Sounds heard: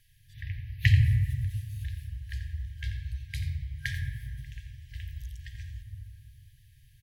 footsteps